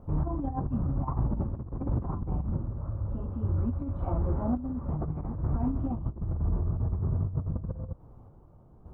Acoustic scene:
bus